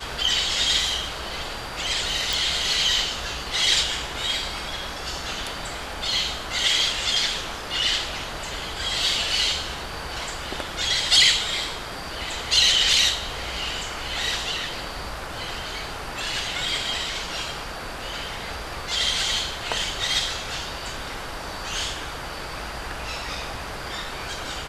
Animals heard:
Crimson-fronted Parakeet